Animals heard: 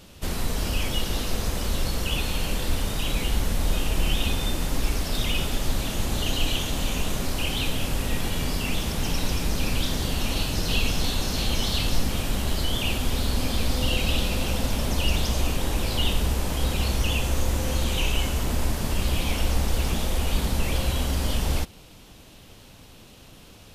Black-and-white Warbler, Chestnut-sided Warbler, Eastern Wood pewee, Ovenbird, Red-eyed Vireo, Wood Thrush